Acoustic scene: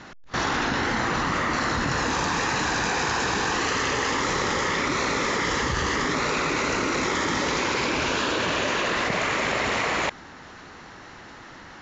park